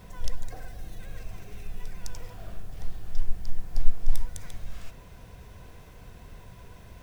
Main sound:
mosquito